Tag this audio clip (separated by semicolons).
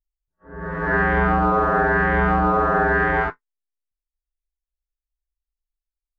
field; magnetic; magnetic-field; scifi; synth; vintage